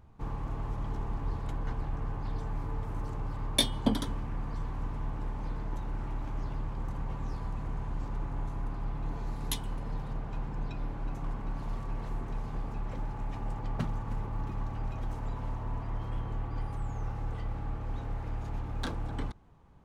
CFX-20130331-UK-DorsetHarbour01
Small Harbour Ambience
Ambience, Harbour, Small